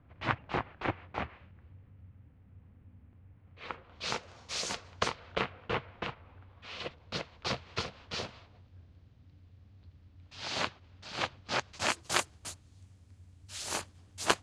Brushing off a down/nylon jacket, as if dusting snow (or rain or dust) off of someone's shoulders. Could be used for many different swishing noises.
Recorded with stereo NT1a mics in a soundbooth. Volume boosted in Audacity. No other effects.